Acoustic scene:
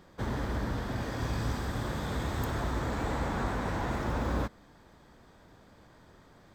street